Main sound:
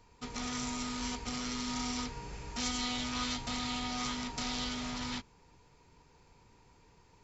slide rail